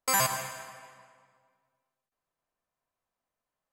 Reverb On Some Tones